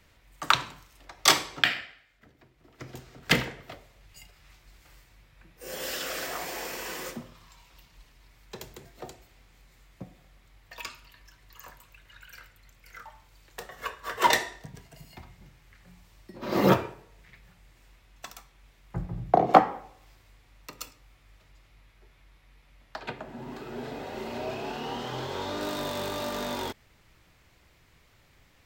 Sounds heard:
coffee machine, cutlery dishes, running water